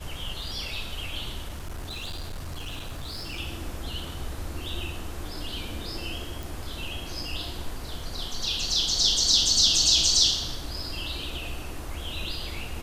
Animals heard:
Eastern Wood pewee, Ovenbird, Red-eyed Vireo, Scarlet Tanager